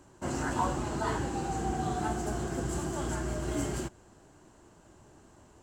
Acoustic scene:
subway